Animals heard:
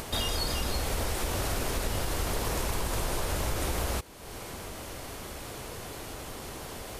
Hermit Thrush